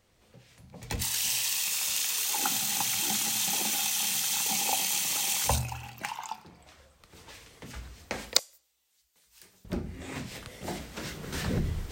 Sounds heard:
footsteps, light switch, running water